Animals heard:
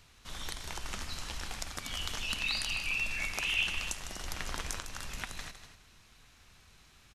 Iiwi, Omao, Red-billed Leiothrix